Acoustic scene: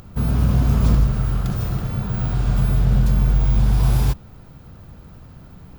bus